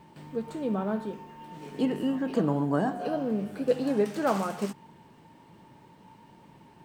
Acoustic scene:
crowded indoor